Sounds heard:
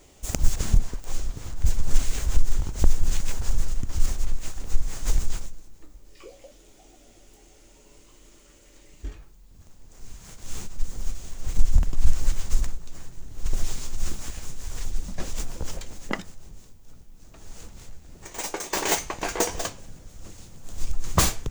cutlery dishes, running water, wardrobe drawer open close